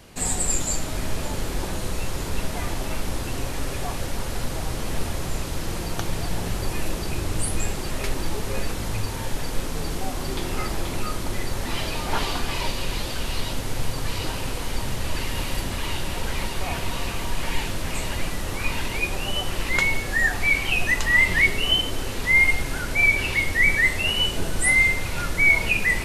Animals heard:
Bronze-winged Parrot, Scrub Tanager, Yellow-backed Oriole